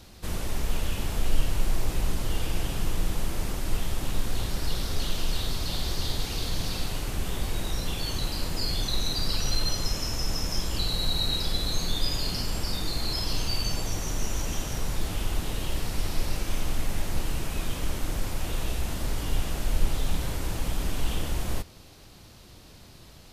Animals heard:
Ovenbird, Red-eyed Vireo, Winter Wren